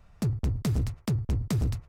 TECHNO loop 4 U
techno loop mash up sound